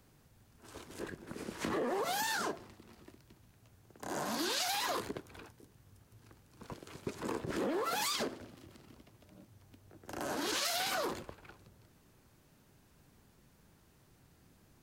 Zipper for a tent or large bag
Zipping open and closed at various speeds. Recorded with a rigid tripod bag, with the intended purpose of voicing a tent being zipped up and down. Raw audio, unprocessed.
canvas, Zipper